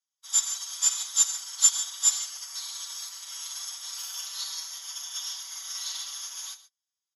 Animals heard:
Hauxwell's Thrush